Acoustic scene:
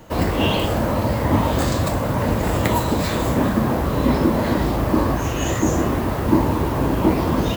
park